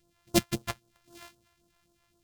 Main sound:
laughter